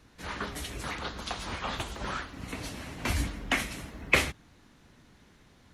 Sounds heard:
footsteps